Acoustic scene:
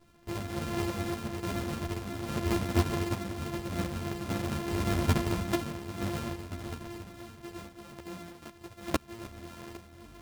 car